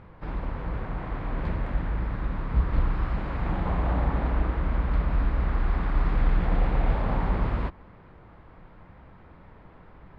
Here are a few minutes of traffic, recorded in Crieff, Scotland, standing in front of McNees, an independent deli and takeaway sandwich shop in the High Street. Shame, that one can´t record smells. Soundman OKM II and Sharp Minidisk MD-DR 470H.